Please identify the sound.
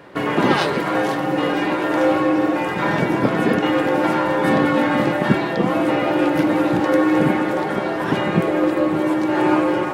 Notre Dame Bells, Paris
Notre-Dame, Paris, church, cathedral, bells, field-recording